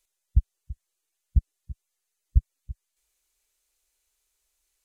Heart 1.0Hz
Heart Sound FX with 1.0Hz.
Created with Cubase 6.5.
sound, soundtrack, heart, fx, synth